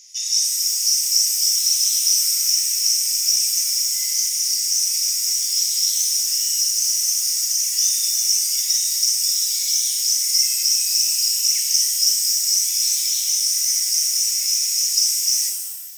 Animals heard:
Black-capped Becard, Collared Trogon, Dusky-capped Greenlet, Hauxwell's Thrush, Pygmy Antwren, Yellow-margined Flycatcher, unidentified bird